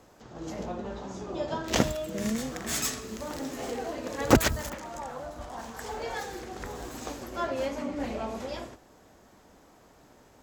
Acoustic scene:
crowded indoor